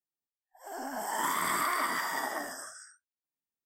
Zombie Growl 1
I recorded this sound (of myself) using audacity. It is a simple zombie sound effect, a growl.
137, Creature, Dead, Growl, Growling, Horror, Monster, Scary, Snarl, Snarling, Undead, Zombie